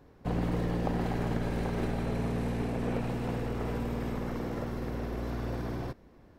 Kawasaki Farm Hauler 01
I recorded this piece of farm equipment as it was passing by. It's a small reinforced golf cart style cart with thick tires, driving over gravel.
Gravel, equipment, Farm, Motor